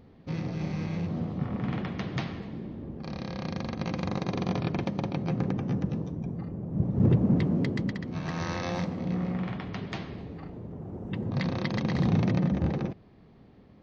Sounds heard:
boat and water vehicle, vehicle